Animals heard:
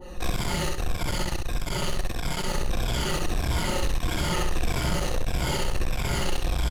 Scarlet Tanager